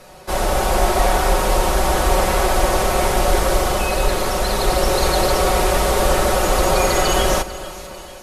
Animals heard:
Common Yellowthroat, Song Sparrow